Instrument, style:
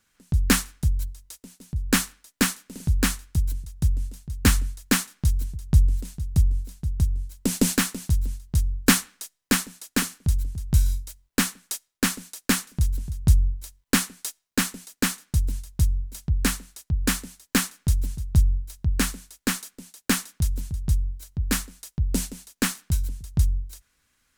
drum kit, funk